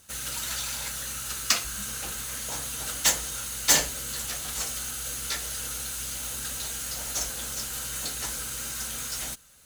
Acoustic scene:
kitchen